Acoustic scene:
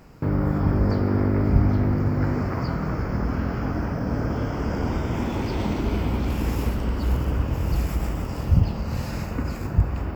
street